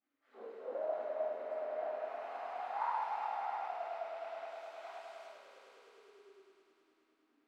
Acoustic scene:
street